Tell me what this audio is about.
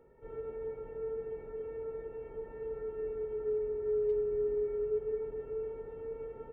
Horror Drone w/Feedback
Ambient, Atmosphere, Dark, Drone, Feedback, Horror